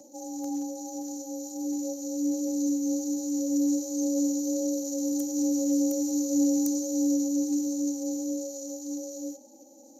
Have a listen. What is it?
A very soft bell chime that fades out. Sounds very calm, could be used as a smooth notification. Recorded with Ableton Live.
bell, bleep, calm, ding, evolving